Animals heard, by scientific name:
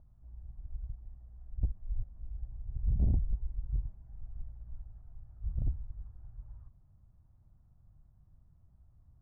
Tettigonia cantans